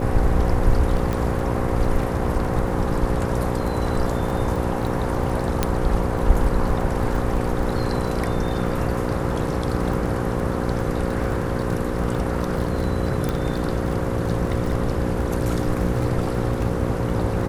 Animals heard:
Black-capped Chickadee